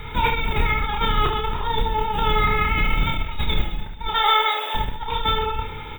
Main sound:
mosquito